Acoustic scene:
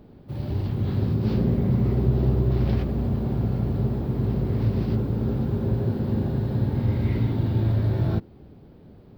car